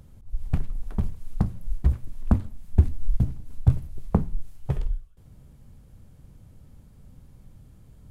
footsteps stairs fast
in-built mics on zoom h4n strapped to my leg pointing down as i walked, noise edited, nice clean recording. hope it is of use!